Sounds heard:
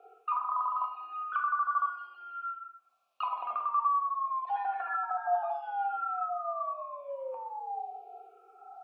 ringtone, telephone, alarm